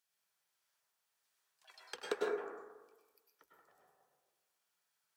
Just someone dropping something into water